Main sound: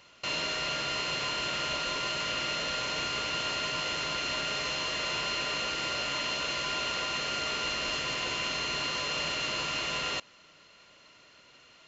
pump